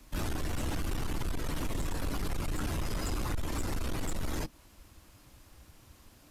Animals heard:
Black-throated Green Warbler